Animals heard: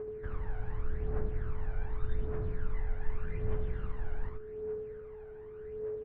Hermit Thrush, Swainson's Thrush